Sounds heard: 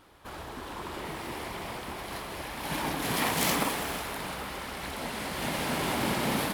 waves and surf, ocean, water